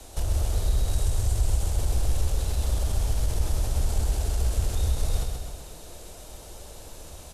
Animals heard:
Eastern Wood-Pewee